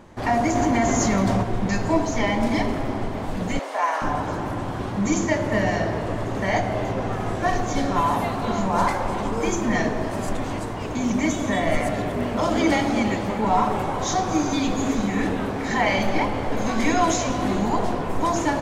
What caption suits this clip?
Mono recording of an announcement plus some ambience at the train station Gare du Nord in Paris. I recorded this on a wednesday afternoon in April. The recording was done with a Sennheiser ME64 mono mic and a Fostex FR-2 field recorder.